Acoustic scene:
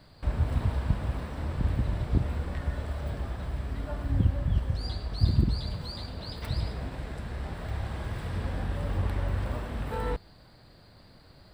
street